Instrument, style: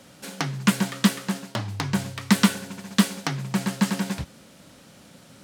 drum kit, funk